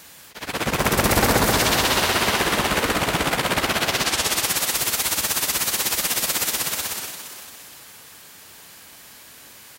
Helicopter passing by
Noisy rattling that sounds like a helicopter flying by.
Created using Chiptone by clicking the randomize button.
sound-design, sfx, noise, effect, fx, Chiptone, retro, video-game, soundeffect, digital, pinball, arcade, electronic